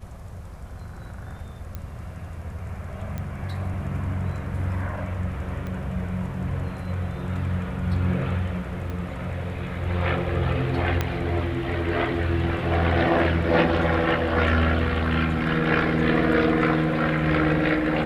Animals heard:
Black-capped Chickadee, Red-winged Blackbird